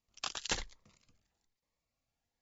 Crunching, Wooden Fence, B
Raw audio of crunching wooden fence panels. Sounds remarkably like cracking bones.
An example of how you might credit is by putting this in the description/credits:
And for similar sounds, do please check out the full library I created or my SFX store.
The sound was recorded using a "H1 Zoom V2 recorder" on 21st July 2016.
crunch, crunching, fence, fences, panel, wood, wooden